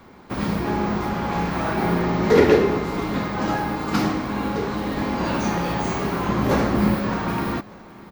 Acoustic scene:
cafe